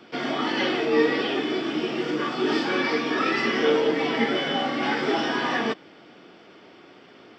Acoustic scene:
park